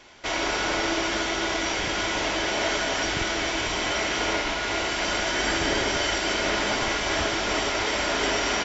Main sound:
fan